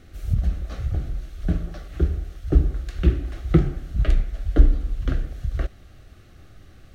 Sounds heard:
walk and footsteps